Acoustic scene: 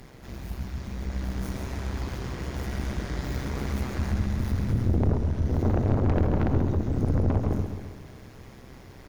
street